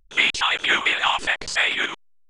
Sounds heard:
whispering, human voice